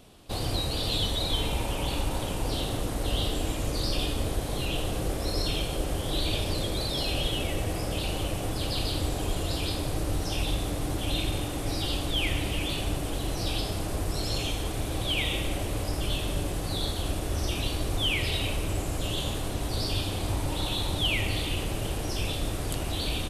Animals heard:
Red-eyed Vireo, Veery